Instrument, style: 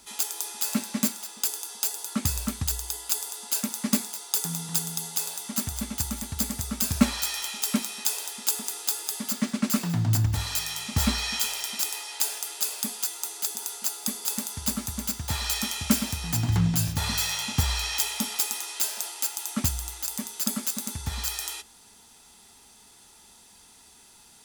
drum kit, jazz